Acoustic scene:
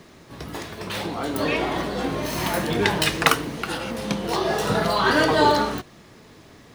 restaurant